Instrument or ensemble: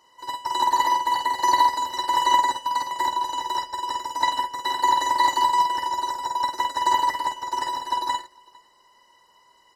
dan tranh